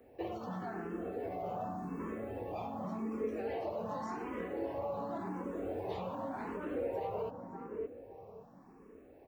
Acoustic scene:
cafe